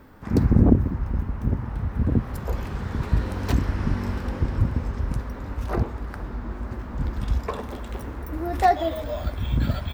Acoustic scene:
residential area